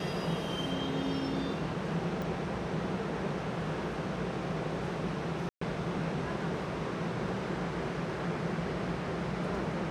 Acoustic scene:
subway station